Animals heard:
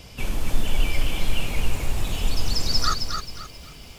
American Crow, American Robin, Chestnut-sided Warbler, Red-eyed Vireo